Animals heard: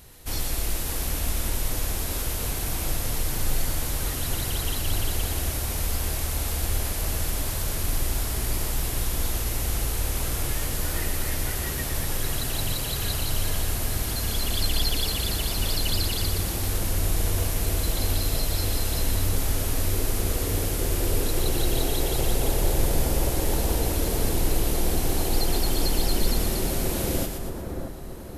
Erckel's Francolin, Hawaii Amakihi